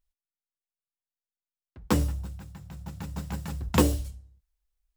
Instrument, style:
drum kit, funk